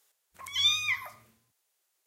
sound of Kitty